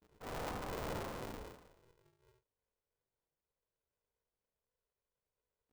.32 Cal Pistol - Cleaned Up
That effect had the sound of casings dropping in the background.
32, caliber, firearm, gun, gun-shot, outdoor, pistol, range, shots